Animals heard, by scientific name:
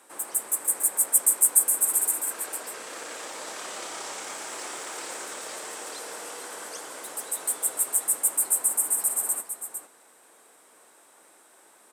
Yoyetta celis